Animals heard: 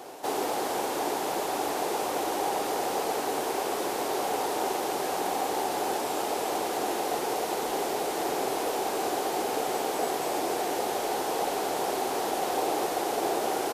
Golden-crowned Kinglet